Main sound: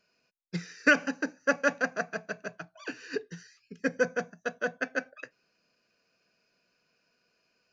laughter